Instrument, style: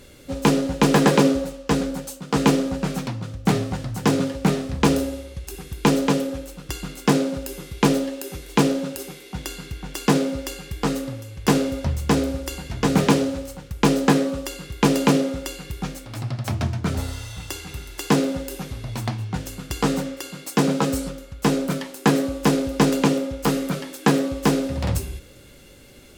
drum kit, latin